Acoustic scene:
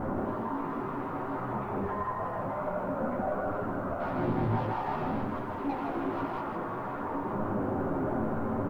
kitchen